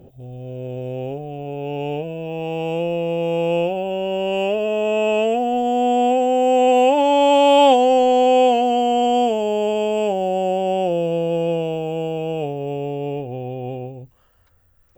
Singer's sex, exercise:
male, scales